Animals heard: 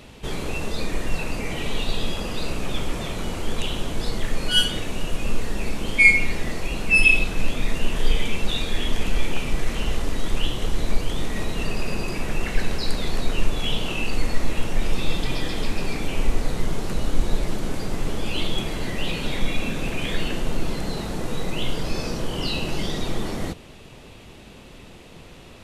Apapane, Hawaii Amakihi, Iiwi